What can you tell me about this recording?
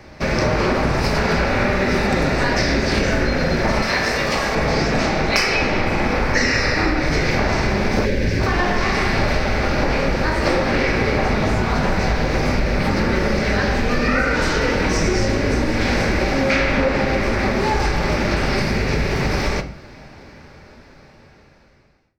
Binaural recording of an airport lounge using some Aevox binaural microphones and an Olympus LS10 recorder.